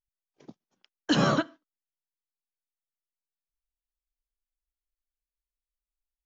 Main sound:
cough